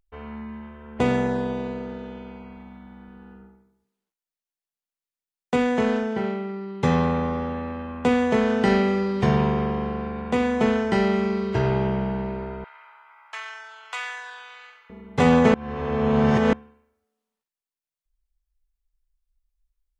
short piece of piano played in Garageband.